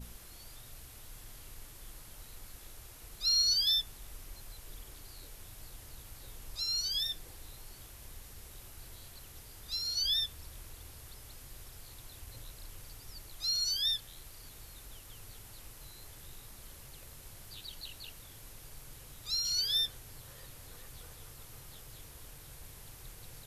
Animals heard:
Erckel's Francolin, Eurasian Skylark, Hawaii Amakihi